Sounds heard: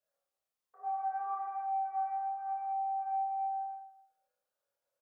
wind instrument and woodwind instrument, musical instrument, music